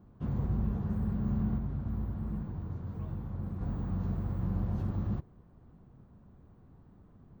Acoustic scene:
bus